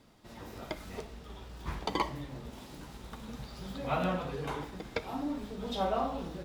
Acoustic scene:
restaurant